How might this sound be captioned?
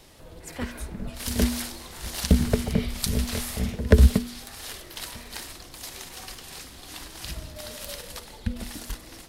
sonicsnaps fantine,lylou,louise,mallet
france, sonicsnaps